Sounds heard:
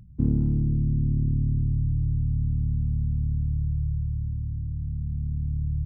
bass guitar, guitar, plucked string instrument, musical instrument, music